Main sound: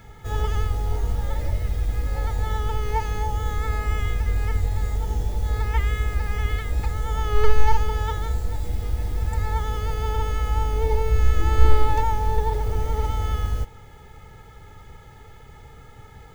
mosquito